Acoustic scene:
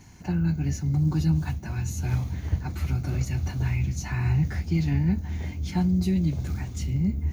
car